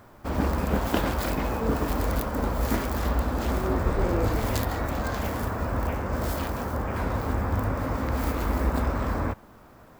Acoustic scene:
residential area